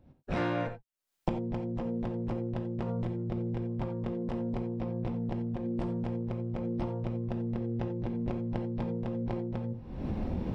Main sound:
guitar